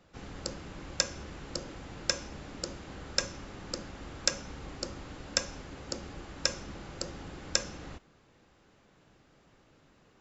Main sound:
valve